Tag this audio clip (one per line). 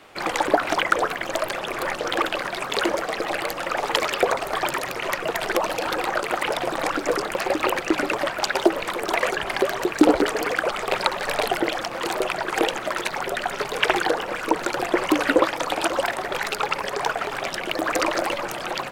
river
water
stream
flow
relaxation
loop
trickle
ambient
noise
dribble
field-recording
relaxing